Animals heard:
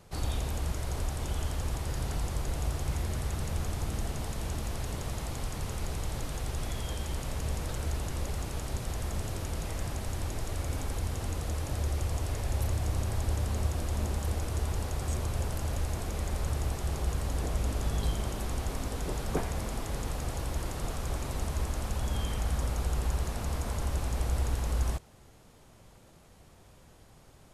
Blue Jay, Red-eyed Vireo